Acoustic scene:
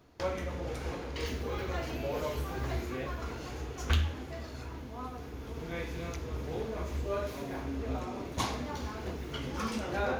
restaurant